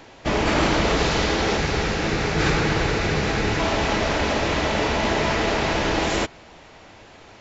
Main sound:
fan